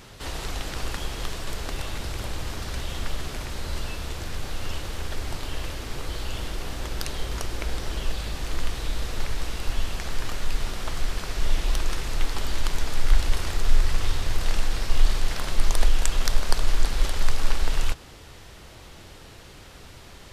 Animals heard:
Red-eyed Vireo